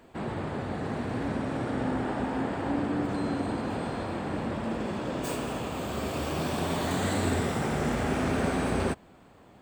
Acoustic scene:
street